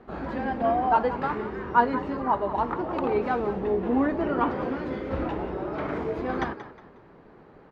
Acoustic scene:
crowded indoor